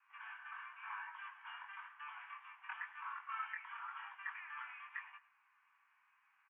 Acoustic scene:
car